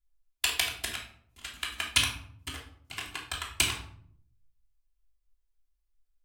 Keyboard Typing 001
Typing of a PC keyboard